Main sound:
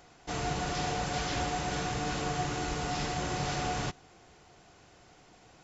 fan